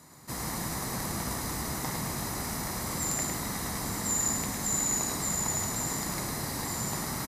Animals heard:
Brown Creeper